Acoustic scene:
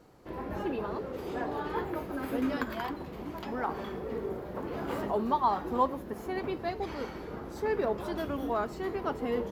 crowded indoor